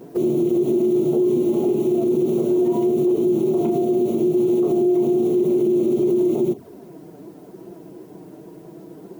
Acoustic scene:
subway